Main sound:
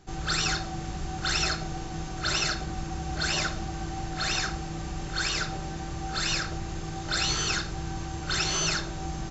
slide rail